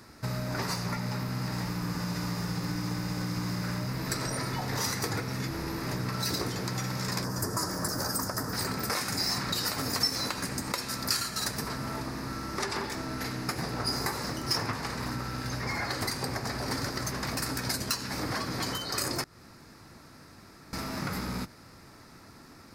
Field recording of an excavator beeing used on a demolition plant. Recorded with a zoom h2n in M/S stereo mode (120° setting)
crush, demolition, field-recording, heavy-machinery